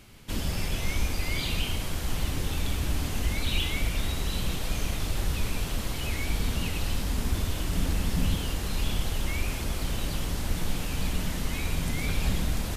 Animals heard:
American Robin, Black-throated Green Warbler, Eastern Wood pewee, Red-eyed Vireo, Tufted Titmouse